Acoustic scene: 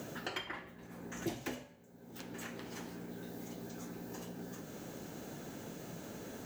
kitchen